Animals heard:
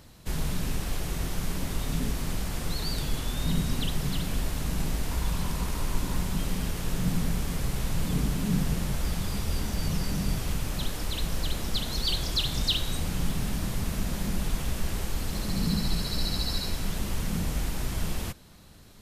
Eastern Wood pewee, Ovenbird, Pine Warbler, Yellow-bellied Sapsucker, Yellow-rumped Warbler